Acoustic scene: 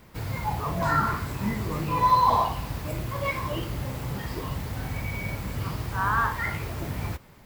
park